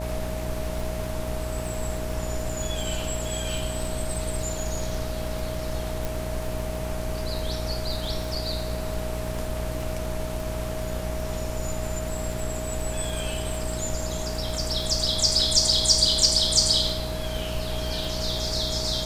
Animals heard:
Blue Jay, Common Yellowthroat, Golden-crowned Kinglet, Ovenbird